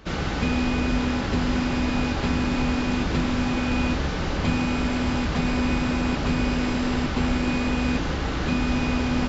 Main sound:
slide rail